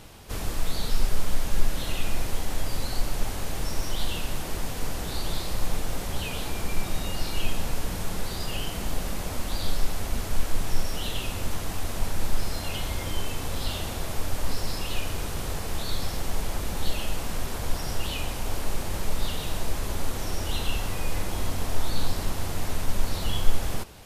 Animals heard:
Hermit Thrush, Red-eyed Vireo